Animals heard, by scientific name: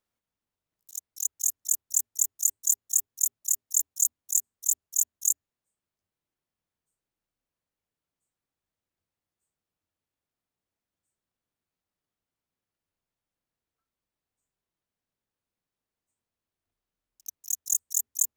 Pholidoptera aptera